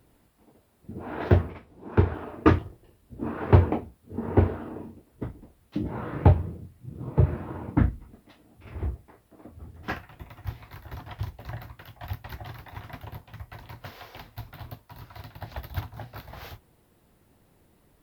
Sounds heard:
keyboard typing, wardrobe drawer open close